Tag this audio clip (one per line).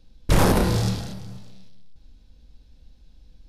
sci-fi
plasmagun
fire
shot
doom
gun
freedoom
weapon